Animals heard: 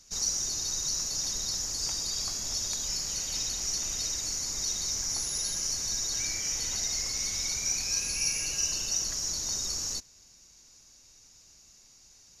Buff-breasted Wren, Long-billed Woodcreeper, Spot-winged Antshrike, Striped Woodcreeper